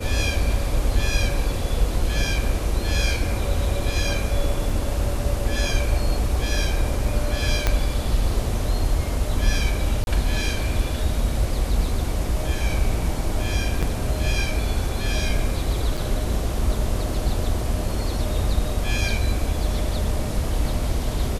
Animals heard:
Blue Jay